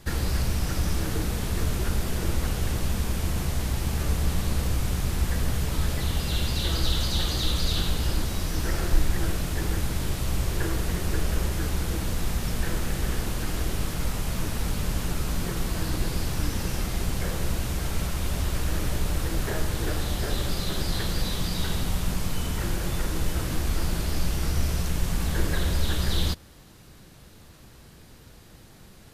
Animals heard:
Hermit Thrush, Northern Parula, Ovenbird, Red-winged Blackbird